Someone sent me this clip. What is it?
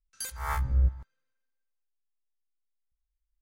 HUD-OPEN02
beep, bleep, blip, click, event, game, hud, sfx, startup